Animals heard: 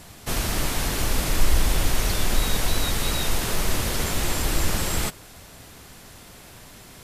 Golden-crowned Kinglet, Mountain Chickadee